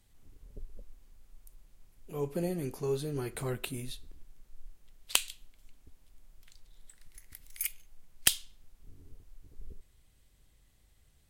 Opening and closing car keys.
care, close, keys, open